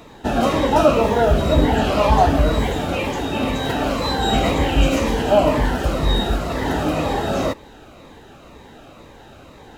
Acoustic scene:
subway station